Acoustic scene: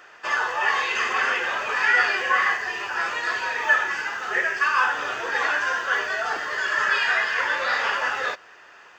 crowded indoor